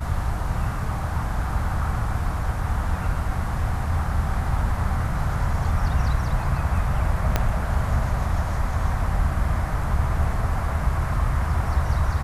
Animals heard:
Yellow Warbler